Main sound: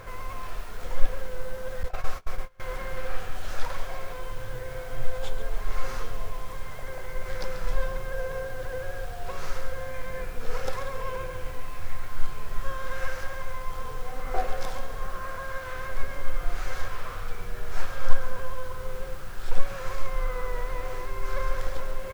mosquito